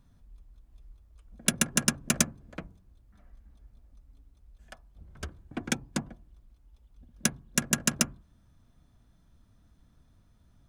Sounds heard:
motor vehicle (road), vehicle